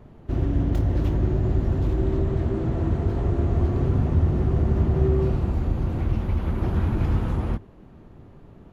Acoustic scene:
bus